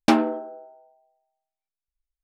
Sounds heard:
snare drum, drum, percussion, musical instrument, music